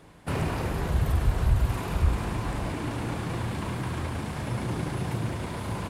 caminando por la calle
caminando por calle poco transitada. Walking for a small street.